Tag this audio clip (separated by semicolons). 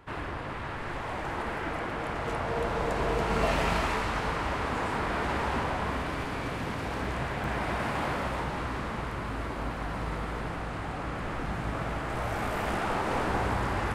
2012; bridge; cars; noise; Omsk; roar; rumble; Russia